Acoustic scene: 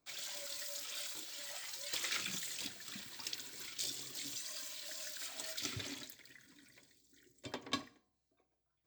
kitchen